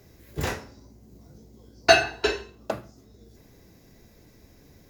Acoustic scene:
kitchen